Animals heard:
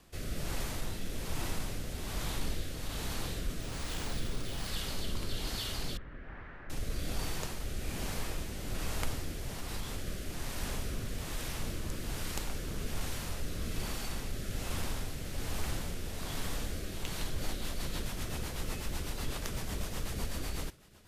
Black-throated Green Warbler, Ovenbird, Yellow-bellied Flycatcher